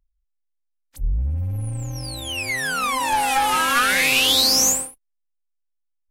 Time-Machine Up:Long
Weird Sound Thing
Edited, Free, Mastered